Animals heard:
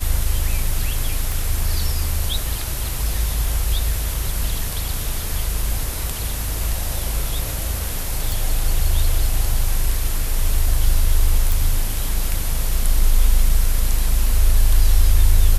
Hawaii Amakihi